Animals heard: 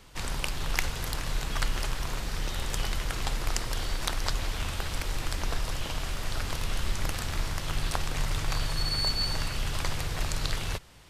Broad-winged Hawk, Red-eyed Vireo